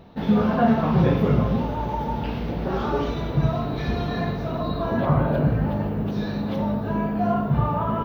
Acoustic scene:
cafe